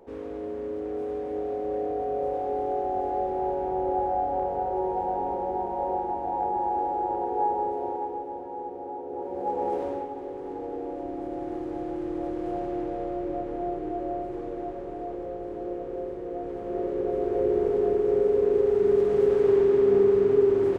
Relax Ambient Sea Music Short
Relax Ambient Sea Music